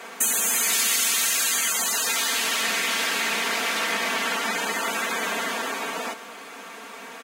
filt-noise01 juppitersea84
space sea effect made in puredata filtering a white noise source
sample, filter, sea, puredata, noise, bandpass